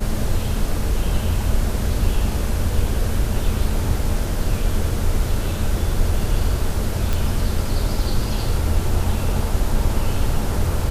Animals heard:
Ovenbird, Red-eyed Vireo